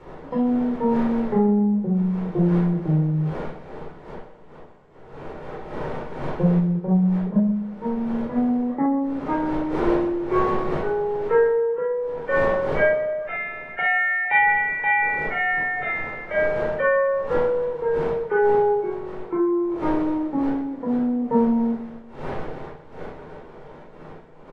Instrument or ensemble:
electric guitar